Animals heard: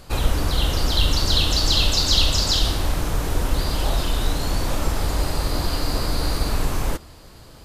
Eastern Wood pewee, Mourning Warbler, Ovenbird, Pine Warbler